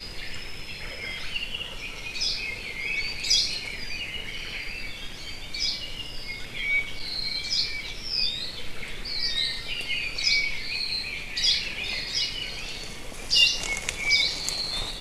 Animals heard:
Apapane, Hawaii Akepa, Hawaii Creeper, Red-billed Leiothrix